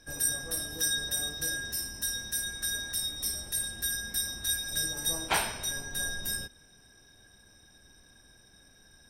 taipei temple bell
a bell sounding in a temple in taiwan
ambient, bell, soundscape, temple